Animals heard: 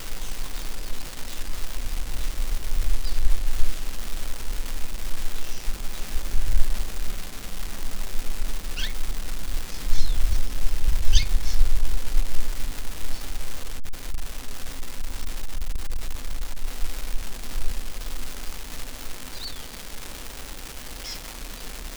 Hawaii Amakihi